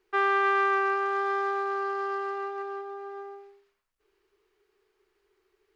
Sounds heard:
trumpet, brass instrument, musical instrument, music